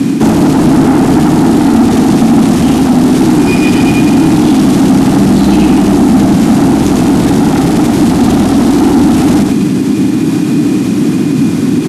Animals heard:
Blue Jay